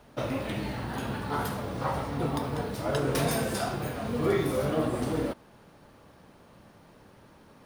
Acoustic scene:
restaurant